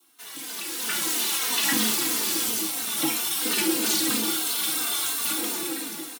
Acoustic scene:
restroom